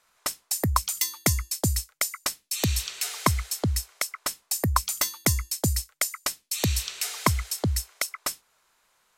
LP 1 - Atmos
Good day.
Atmospheric/Industrial loop. Without compression.
Support project using